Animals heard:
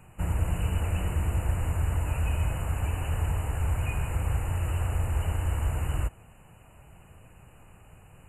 Ovenbird